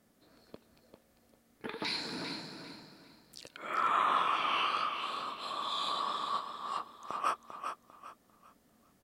A lot of yawning
A full minute or so of different kinds of yawns
yawns, sleepy, yawning, yawn, bored